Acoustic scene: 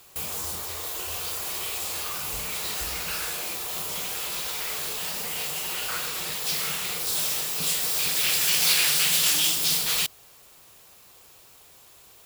restroom